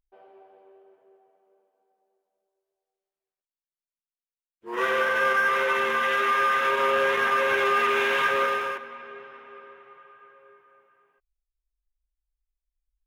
Factory whistle, train whistle
end-of-day, factory, steam-train, steam-train-whistle, train, whistle, workday, workshop